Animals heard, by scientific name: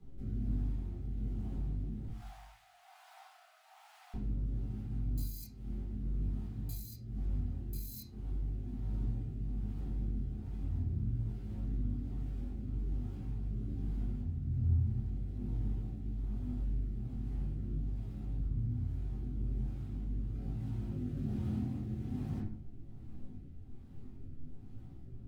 Rhacocleis germanica